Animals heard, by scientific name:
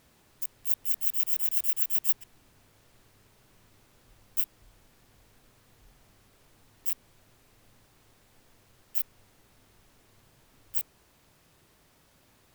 Phaneroptera falcata